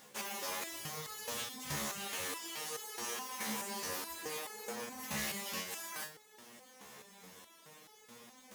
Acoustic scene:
restroom